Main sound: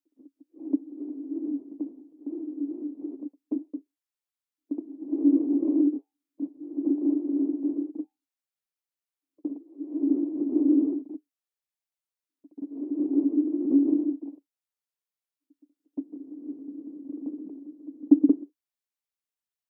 vacuum cleaner